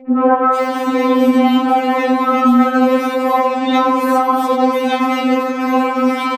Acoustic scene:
crowded indoor